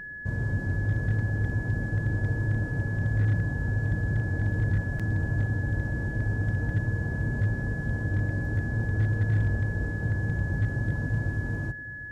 Bad recording of a flame in a smithy ventilation system was too loud, but its cool nontheless.